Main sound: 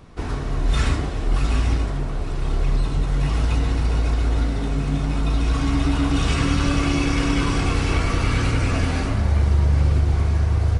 truck